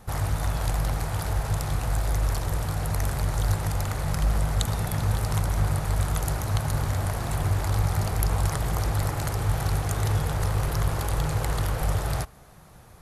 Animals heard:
Blue Jay